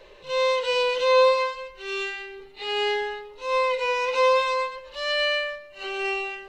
DWK violin slower
This is a violin sound (the theme of J.S. Bach Fugue c-moll from Das Wohltemperierte Klavier) pitched from C4 (262Hz) to D5 (587Hz), processed by a set of my "hand-made" DSP algorithms in C++ (spectral analysis/resynthesis, phase vocoder).
DSP, processed, Violin